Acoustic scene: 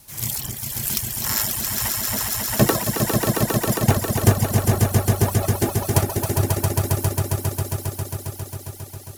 kitchen